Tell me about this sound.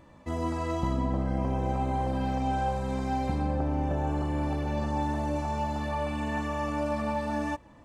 pad mixdown2
Created simple pad mix with my music production software.
pad, pad-mix, ambient, pad-electronic, smooth, soundscape, synth